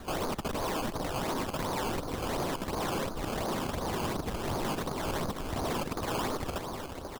Walking in the snow. Quiet surroundings. Rather rhythmic.
rhythm, snow, winter, walking, dynamic